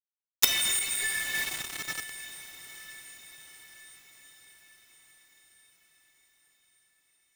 Sound of an idea coming to you